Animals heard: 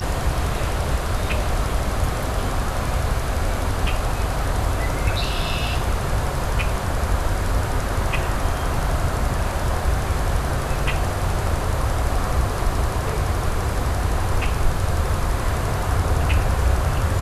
Red-winged Blackbird